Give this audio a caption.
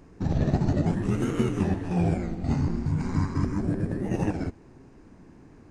Alien Conversations
Used chants from a Native American Tribe and distorted them with various process and automation to make it sound A.L.I.E.N.